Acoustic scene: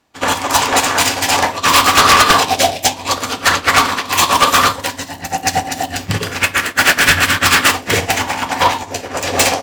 restroom